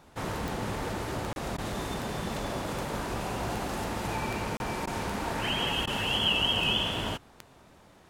Ambiance - Applausses, Cheers, thanks to the French nursing staff, Grenoble - 2020.03.22
Ambiance, Applausses, Cheers, thanks to the French nursing staff, Grenoble, France